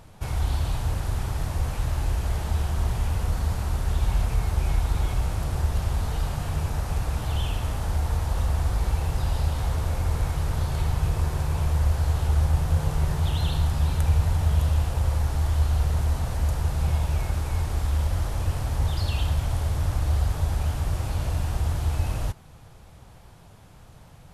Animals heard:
Red-eyed Vireo